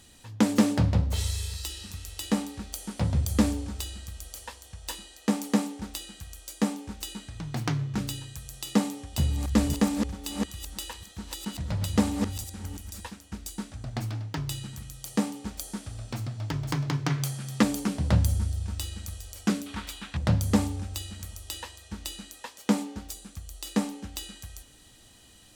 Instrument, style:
drum kit, latin